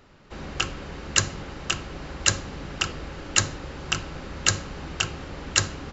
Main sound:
valve